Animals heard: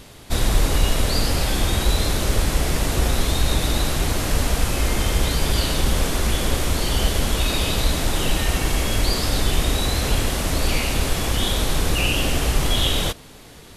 Eastern Wood-Pewee, unidentified bird